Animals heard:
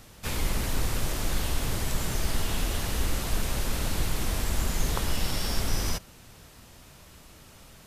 Black-capped Chickadee, Black-throated Green Warbler, Red-eyed Vireo